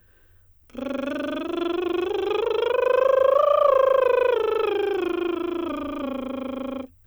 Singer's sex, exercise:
female, scales